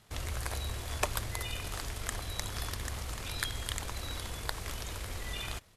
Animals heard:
Black-capped Chickadee, Wood Thrush